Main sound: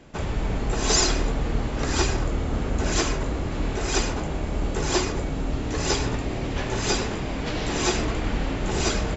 slide rail